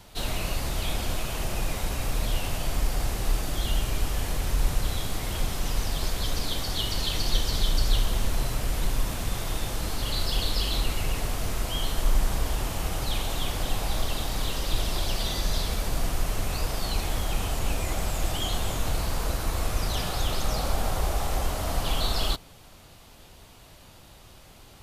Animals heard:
Black-and-white Warbler, Blue-headed Vireo, Chestnut-sided Warbler, Eastern Wood pewee, Mourning Warbler, Ovenbird